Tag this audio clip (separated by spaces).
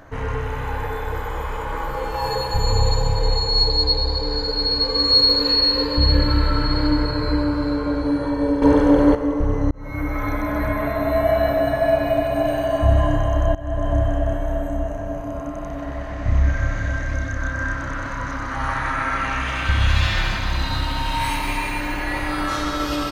Halloween ghost music